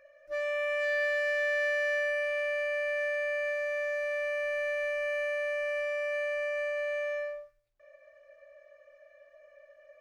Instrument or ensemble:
tenor saxophone